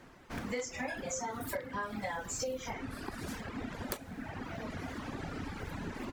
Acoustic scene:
subway station